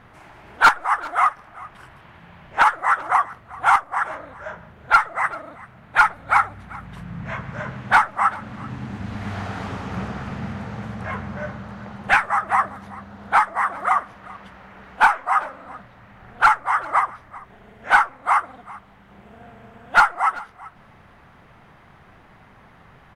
Ben Shewmaker - Noisy Dog
Noisy dog that used to live nearby
animals, dog